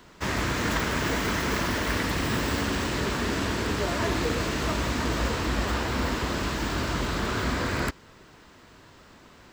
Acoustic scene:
street